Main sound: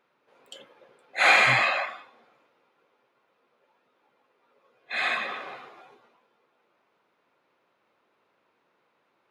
sigh